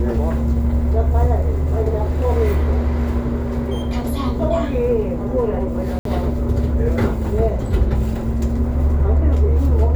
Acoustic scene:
bus